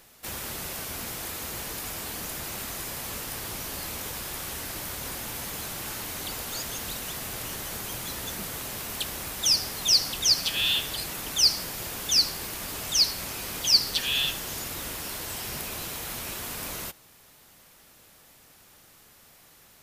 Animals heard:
Rattling Cisticola